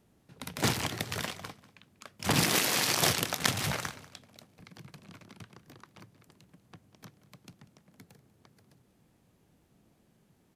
Various sounds of a paper bag being moved and crumpled for you to chop up and use.
paper, crumple, scrunch, bag, rustle, crunch